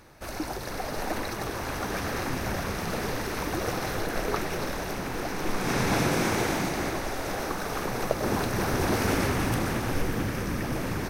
Ocean waves at Point Reyes. Edited as a loop.
Using a Sony MZ-RH1 Minidisc recorder with unmodified Panasonic WM-61 electret condenser microphone capsules. The left and right omnidirectional capsules are separately mounted in lavalier housings that allow independent placement when recording.